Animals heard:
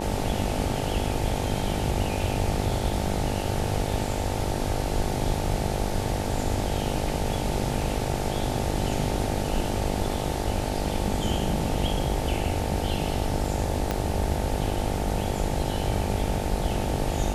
Red-eyed Vireo, Scarlet Tanager